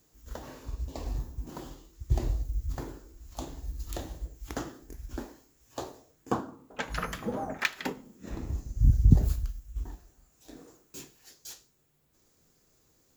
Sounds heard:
door open close, footsteps